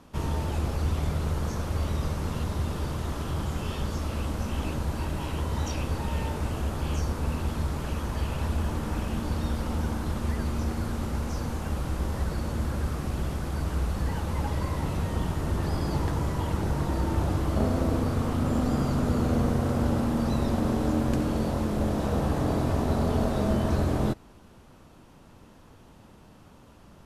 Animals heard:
Crimson-fronted Parakeet